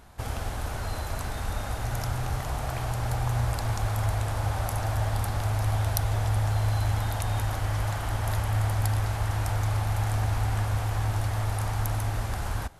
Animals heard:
American Crow, Black-capped Chickadee